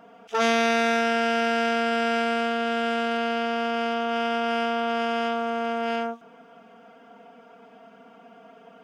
Alto Sax A#3
The A#3 note played on an alto sax
woodwind, sampled-instruments, alto-sax, sax, jazz, instrument, saxophone, music